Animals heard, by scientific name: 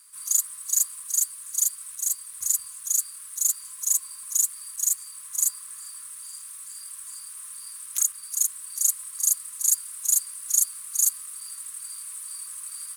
Pholidoptera macedonica